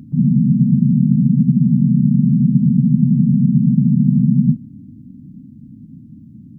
1-octave--12-semitones
Have you ever wondered how an octave of simultaneously played tones sounds like? Here it is, a 12 notes pattern (12 semitones from C to B, 12-TET logarithmic scale with A=220Hz), made of equally loud, pure sinus tones.
experiment, notes, octave, tones